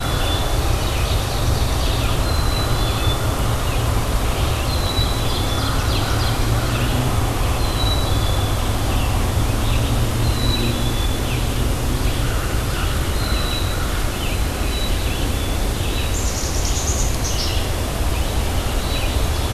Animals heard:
Black-capped Chickadee, Ovenbird, Red-eyed Vireo